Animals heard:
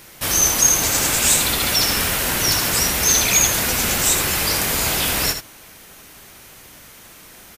African Gray Flycatcher